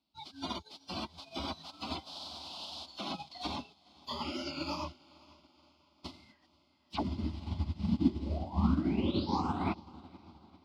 It was a selfie with my cat Alaska, altered in photopaper and p5.